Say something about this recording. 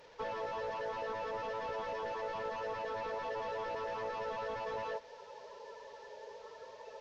slot machine
j, tracker